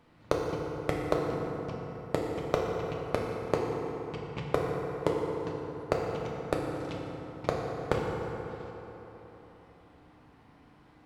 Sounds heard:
fireworks, explosion